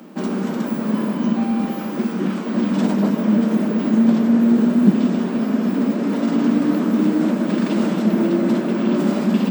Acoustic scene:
bus